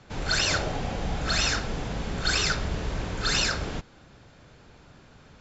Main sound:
slide rail